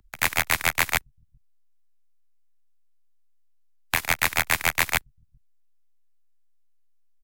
A short electronic noise loosely based on a frog croaking in the yard.